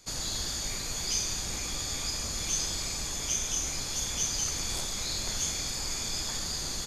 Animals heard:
unidentified bird